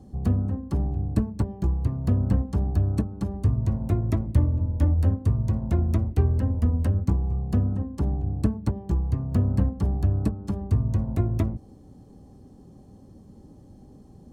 Merx (Market Song)
This is a song designed to augment the bustle of a market, town, or village-center. It is busy, but not intrusive and could be looped.
merchant, theme, video-game-music, video-game, market, fun, background